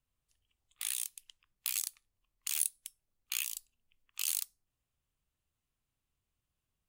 A socket wrench ratcheted at a slow speed. 2 more variations of this sound can be found in the same pack "Tools". Those are at an average and faster speed.